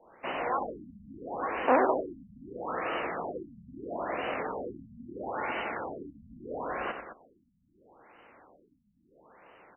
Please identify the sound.
washington naturalhistory fart
A brilliant historical sound of flatulence captured with DS-40 and edited in Wavosaur.
road-trip, summer, travel